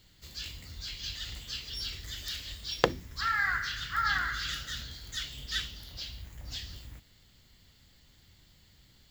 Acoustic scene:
park